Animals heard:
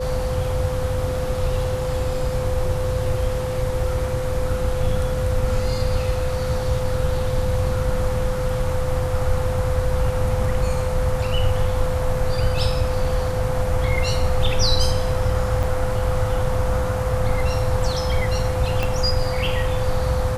Eastern Towhee, Gray Catbird